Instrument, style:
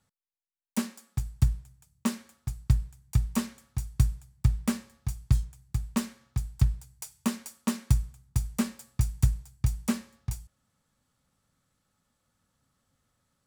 drum kit, rock